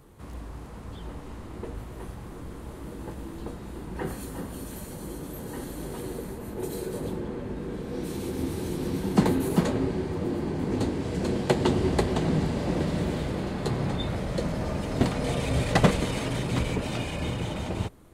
tram at veering 3
Streetcar at veering.
Recorded 2012-10-13.